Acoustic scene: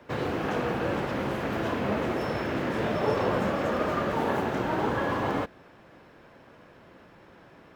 crowded indoor